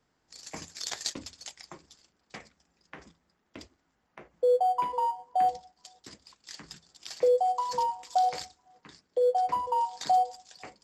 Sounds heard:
footsteps, keychain, phone ringing